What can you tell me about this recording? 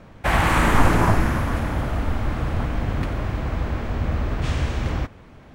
Ambiance in town with car passing